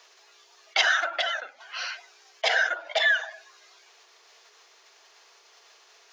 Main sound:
cough